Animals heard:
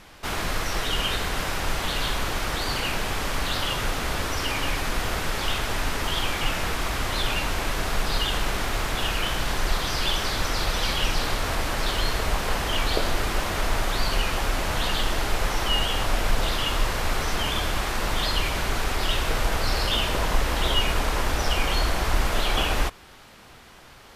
Ovenbird, Red-eyed Vireo